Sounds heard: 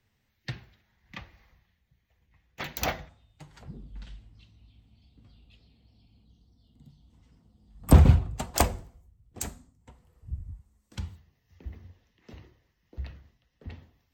footsteps, window open close